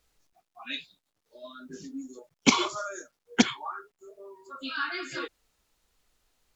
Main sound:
cough